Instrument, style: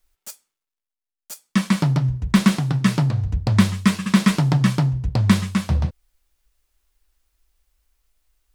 drum kit, rock